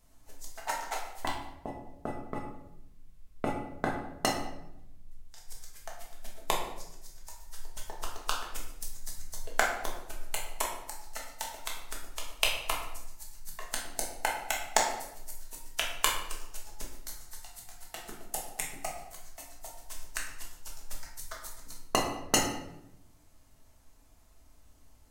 sand in a jar for you
Shaker sixteenths rhythm, sand in a jar.
Recorded with m-audio Microtrack II / T-mic
stereo-field, clang, sixteenths, shaker, repetitive, clack, metal